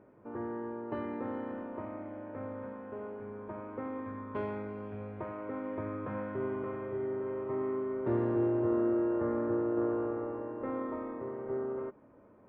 Created from sampled piano notes in music production software.
piano-tune, music, piano